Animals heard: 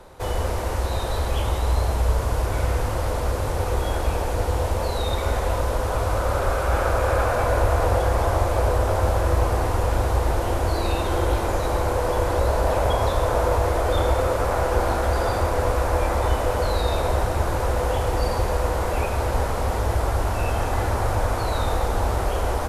Eastern Wood-Pewee, Red-winged Blackbird, Wood Thrush, unidentified bird